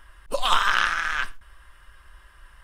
Human Good 07
A clean human voice sound effect useful for all kind of characters in all kind of games.